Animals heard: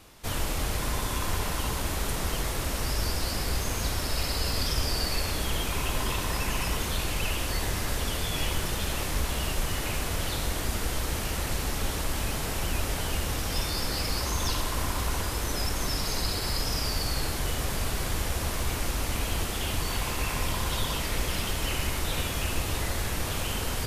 Black-headed Grosbeak, Hermit Warbler, Orange-crowned Warbler